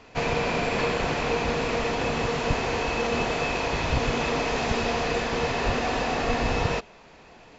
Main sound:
fan